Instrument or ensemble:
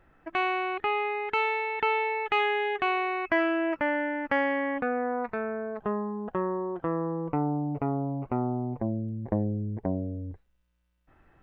electric guitar